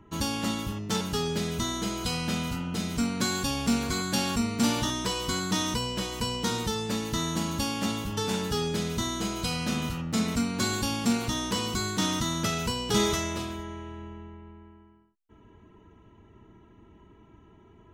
Virtual Steel String Acoustic Guitar VST: Steel Guitar Rag (Leon McAuliffe)
Audio Sample: Steel Guitar Rag (Leon McAuliffe) made with GuitarTempus testing the Virtual Steel String Acoustic Guitar
Virtual-Guitar, Nylon-String-Guitar-VST, Semi-Acoustic-Guitar, Steel-String-Guitar-VST, Twelve-Steel-String, MIDI-Guitar, Guitar-Synth, Guitar-Software